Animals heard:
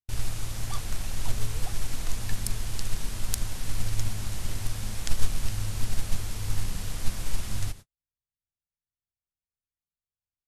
Hawaiian Petrel